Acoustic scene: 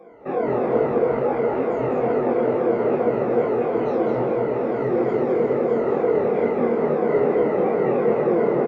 subway